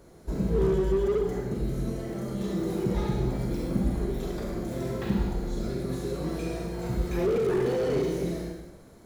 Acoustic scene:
crowded indoor